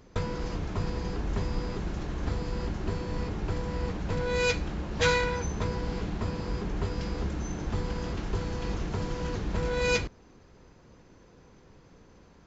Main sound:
slide rail